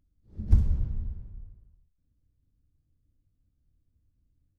Large drum strike, suitable for film, film score, trailer and musical tracks. Made by closing a car door in an empty underground parking, with some eq and dynamics processing.